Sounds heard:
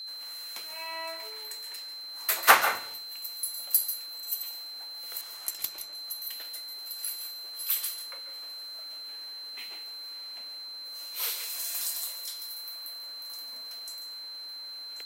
door open close, footsteps, keychain, running water